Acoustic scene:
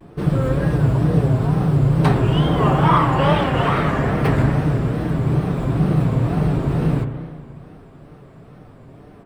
subway